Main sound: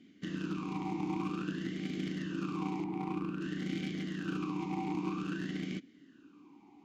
pump